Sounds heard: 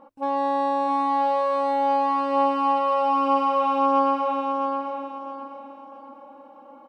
wind instrument and woodwind instrument, musical instrument, music